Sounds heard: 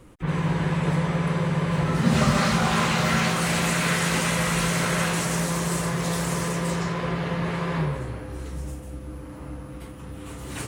microwave, running water, toilet flushing